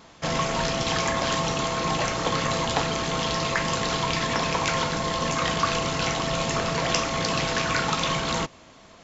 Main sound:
pump